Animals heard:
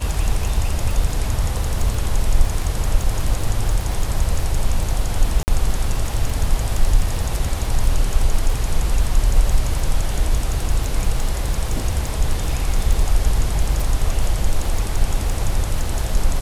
Great Crested Flycatcher